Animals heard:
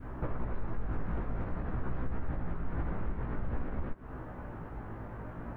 Black-and-white Warbler